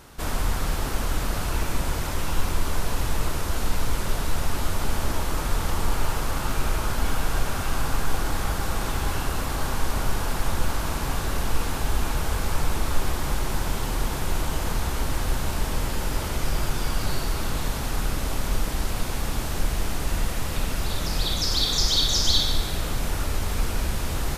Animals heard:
Louisiana Waterthrush, Ovenbird